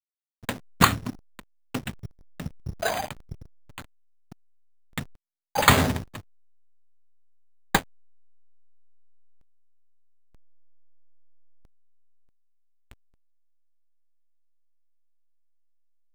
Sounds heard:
door open close, footsteps, light switch